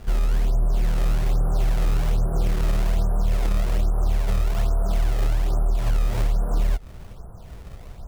A few very strange tracks, from a down-pitched cymbal.